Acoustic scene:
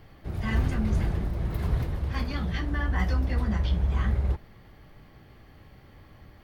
bus